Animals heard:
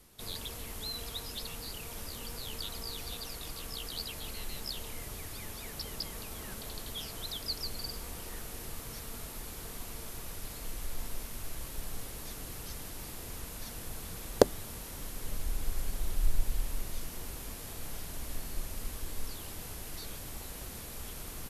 Eurasian Skylark, Hawaii Amakihi